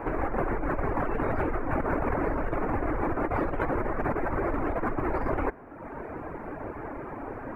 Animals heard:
Red-eyed Vireo